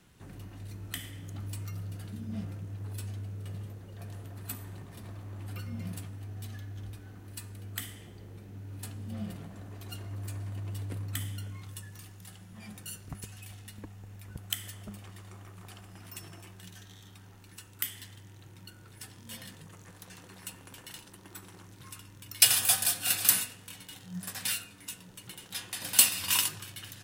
Incredible Machine Sound / Atmo / Squeks / Robot
A Machine created by an artist recorded for five minutes.,